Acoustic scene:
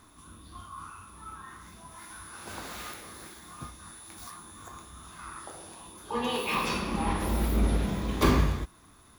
elevator